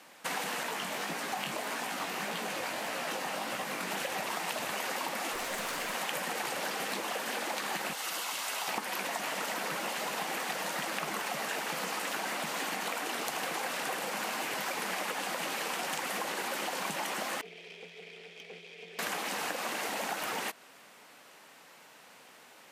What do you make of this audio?
iPhone recorded. A beautiful stream in a red rock canyon in the Canaan Mountain Wilderness of Southern Utah.